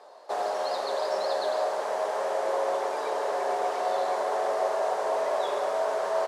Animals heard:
Common Yellowthroat